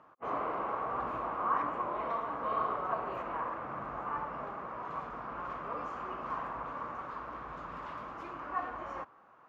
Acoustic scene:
subway station